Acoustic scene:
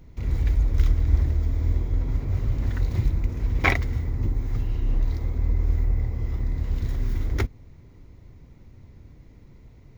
car